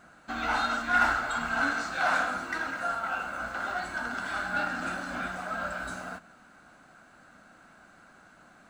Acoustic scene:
cafe